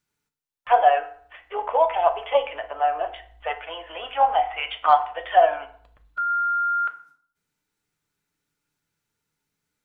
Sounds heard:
telephone, alarm